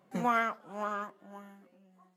A friend saying "wah-wah-wah-wah" while we were talking about random things. I have no idea if he's just doing nonsense. I have no idea how you will use this. Good luck.